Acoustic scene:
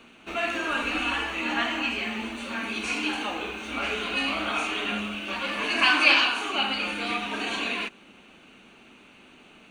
crowded indoor